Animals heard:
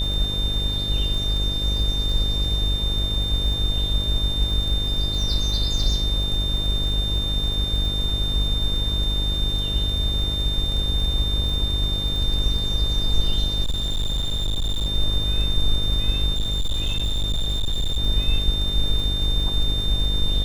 Canada Warbler, Nashville Warbler, Red-breasted Nuthatch, Red-eyed Vireo